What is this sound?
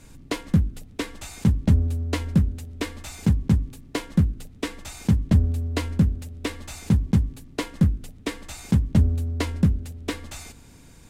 132-grave-rave-oldschool-breakbeat
breakbreat, oldschool, rave